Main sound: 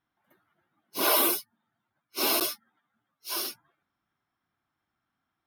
sniff